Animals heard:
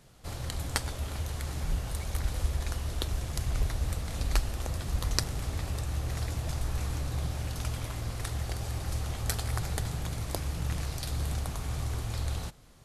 American Goldfinch